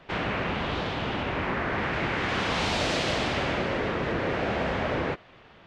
Wind is pretty easy to make on a synth if noise is routable to the filters. Just white noise to some filters, cutoff being modulated by lfos, and hand modulation of the filter cutoff and resonance/q. Very stereo.